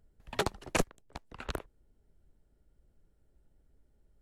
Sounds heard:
telephone, alarm